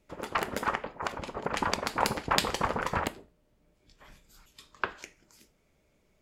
Waving around and throwing a book at different speeds. The book is a 350 page paperback called "In The Land of Invented Languages" by Arika Okrent, in case you were wondering. Recorded on my Tonor TC30 USB condenser microphone.
air, book, book-throwing, flip, flipping-pages, page, paper, paperback, sheets, throw, throwing-paper, turn, turning, waving-paper